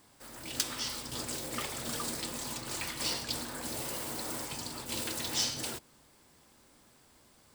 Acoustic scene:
kitchen